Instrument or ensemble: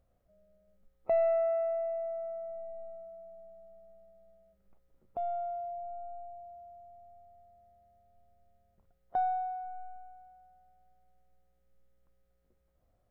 electric guitar